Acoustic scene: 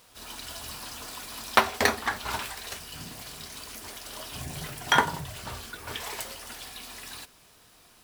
kitchen